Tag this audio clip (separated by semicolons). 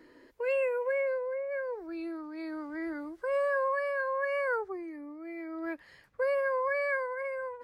ambulance; cop